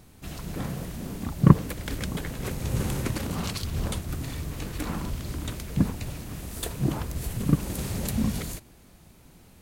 A few black Iberian pigs eating in their pen durring a hot still afternoon in Extremadura, Spain.
Recorded a while back probably when I was still using an H4N and an NTG-1